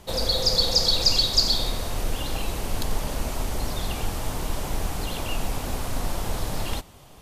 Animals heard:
Ovenbird, Red-eyed Vireo